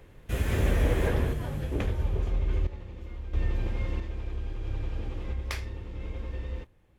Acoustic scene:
bus